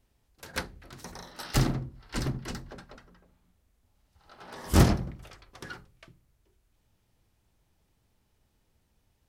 opening closing the window
Sound of opening and closing the window with plastic frame. Recorded with Zoom H1 internal mic.
window, close, open